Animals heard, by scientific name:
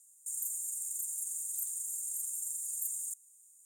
Pholidoptera griseoaptera